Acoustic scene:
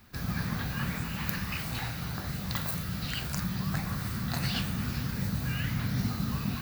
park